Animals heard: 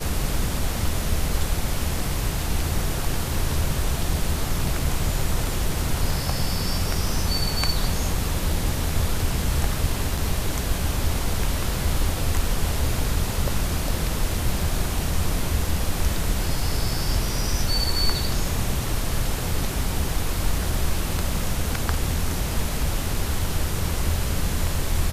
Black-throated Green Warbler